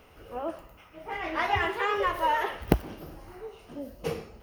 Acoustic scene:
crowded indoor